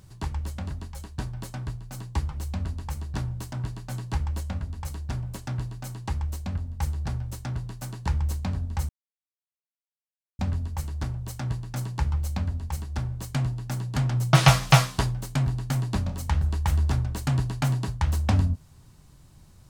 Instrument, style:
drum kit, latin